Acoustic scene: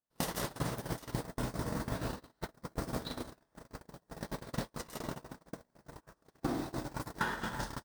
elevator